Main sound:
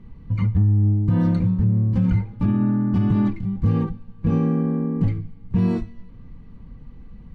guitar